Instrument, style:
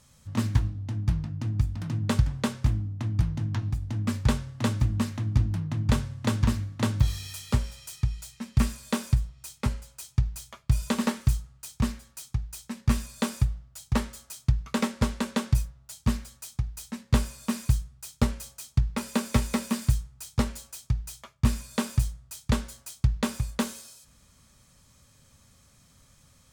drum kit, rock